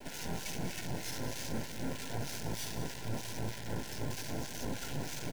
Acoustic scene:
crowded indoor